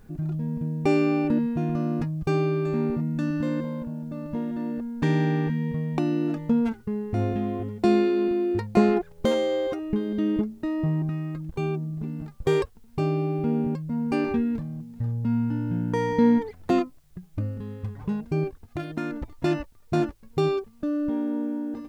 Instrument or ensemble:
acoustic guitar